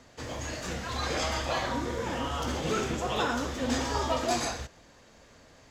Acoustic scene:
crowded indoor